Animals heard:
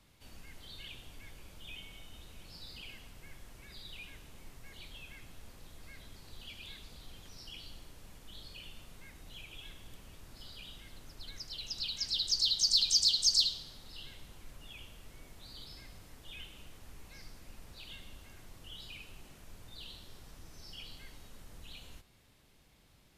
Black-throated Green Warbler, Ovenbird, Red-eyed Vireo, White-breasted Nuthatch, Wood Thrush